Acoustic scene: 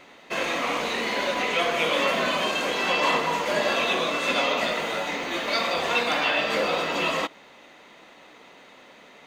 cafe